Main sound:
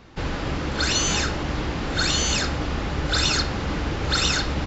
slide rail